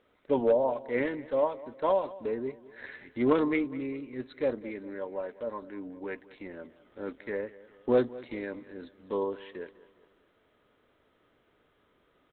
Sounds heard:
male speech and man speaking, speech, human voice